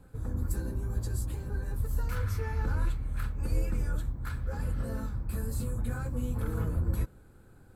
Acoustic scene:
car